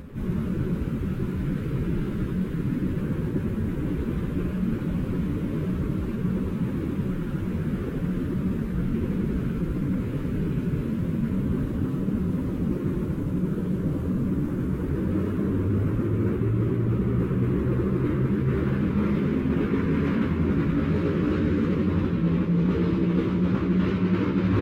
Lentokone, potkurikone, rullaus, nousu, lähtö / An aeroplane, passenger plane, propeller aircfaft, DC-3, Dakota, taxing, taking off
Matkustajakone DC-3 (Dakota). Rullaus kiitoradan päähän, lähtö nousuun, nousu ilmaan, etääntyy.
Paikka/Place: Suomi / Finland / Kouvola, Utti
Aika/Date: 04.04.1978
Aeroplane, Air-travel, Aviation, Field-Recording, Finland, Finnish-Broadcasting-Company, Ilmailu, Lentokoneet, Potkurikoneet, Soundfx, Suomi, Takeoff, Tehosteet, Yle, Yleisradio